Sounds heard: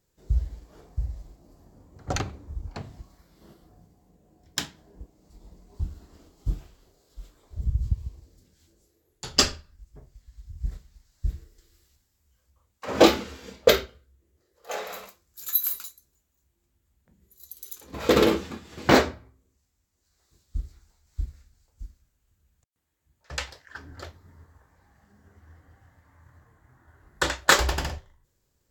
door open close, footsteps, keychain, light switch, wardrobe drawer open close